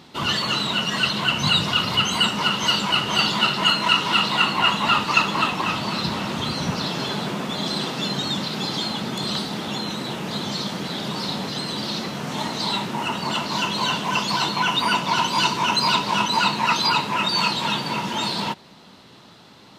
Morning Birds & seagulls
Recorded outside Hotel Valencia in La Jolla, California. There are birds and seagulls flying about, making various sounds.
ambiance, birds, bird, morning, birdsong, atmosphere, seagulls